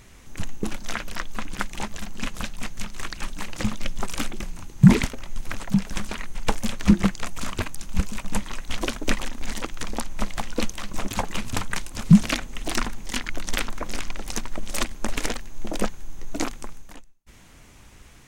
092207 - listerine clean
Bottle of orange Listerine being manipulated in a pretty wonky manner. Recorded in stereo on a Micro Track field recorder.